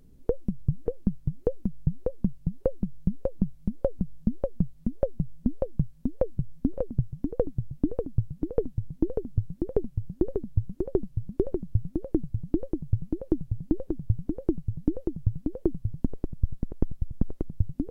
technosaurus rhythm shift 2
While I was playing around with some "extreme settings" on my Technosaurus Micron, this rhythmic structure came out. The bleeps are from the resonance of the 12 pole filter, driven by the LFO. Here, the LFO is driving also the oscillator pitch, resulting in a rhythm shift.
Recorded directly into Audacity through my Macbook internal soundcard.